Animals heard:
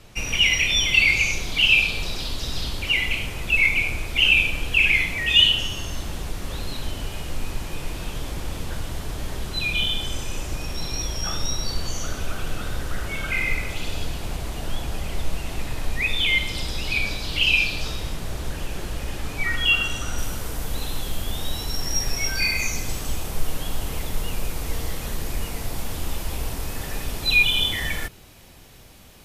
American Crow, American Robin, Black-throated Green Warbler, Eastern Wood pewee, Ovenbird, Wood Thrush